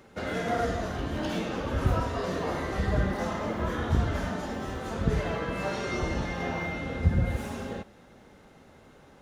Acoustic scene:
crowded indoor